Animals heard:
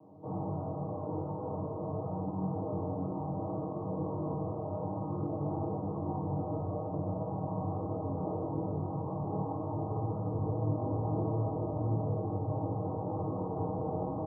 Eastern Wood-Pewee, Gray Catbird